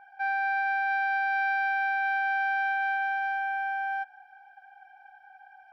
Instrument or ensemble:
oboe